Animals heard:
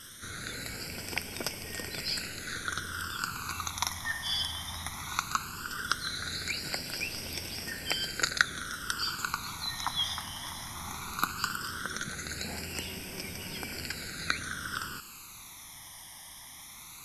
Hawaii Amakihi, Iiwi